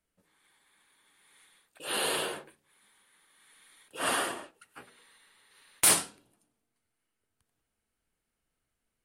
Inflating a balloon till it blows
Filling a balloon with air til it explodes.
air, explosion, funny, holidays, blowing, festival, party, Inflate, inflating, blow, balloon, holiday